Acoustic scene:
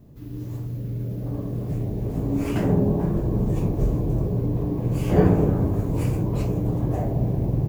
elevator